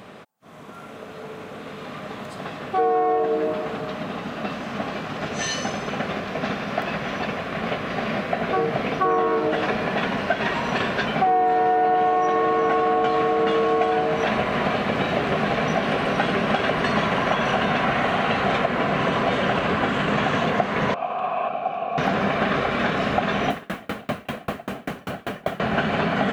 FINALLY GOT THE HORN! Enjoy!
Sony Cybershot Camera
passenger-train, train, railway